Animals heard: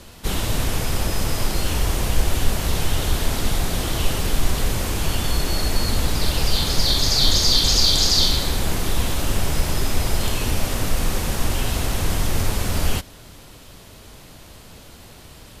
Black-throated Green Warbler, Ovenbird, Red-eyed Vireo